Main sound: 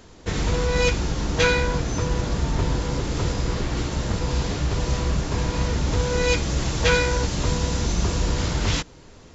slide rail